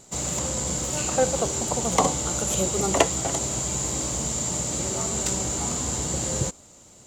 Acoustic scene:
cafe